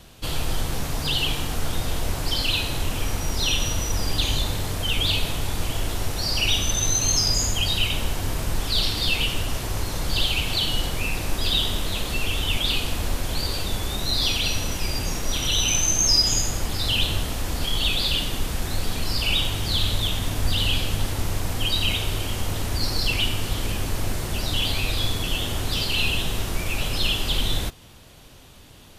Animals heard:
Black-throated Green Warbler, Eastern Wood pewee, Red-eyed Vireo, Scarlet Tanager